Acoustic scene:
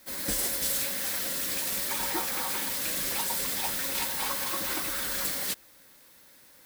kitchen